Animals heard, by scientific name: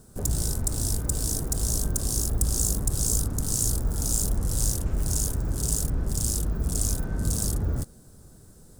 Chorthippus mollis